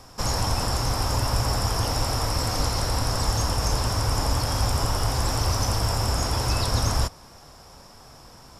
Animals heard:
American Goldfinch, Black-capped Chickadee